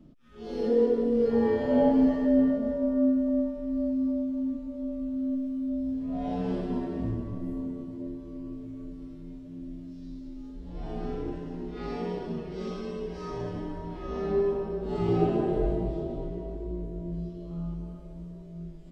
Stretched Metal Rub 11
A time-stretched sample of a nickel shower grate resonating by being rubbed with a wet finger. Originally recorded with a Zoom H2 using the internal mics.
time-stretched, metal, nickel, resonance, fx, processed, abstract, rubbed